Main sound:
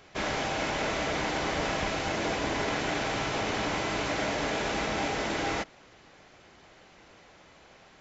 fan